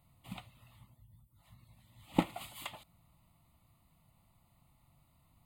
Chair-Dining Chair-Wooden-Person-Sit-02
This is the sound of someone sitting down or getting up from an old squeaky dinning room chair.
Woman, Struggle, Chair, Female, Man, Person, Adjust, Wooden, Sit, Get-Comfortable, Male, Move, Move-Around